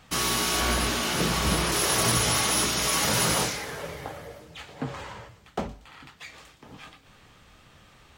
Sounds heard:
footsteps, vacuum cleaner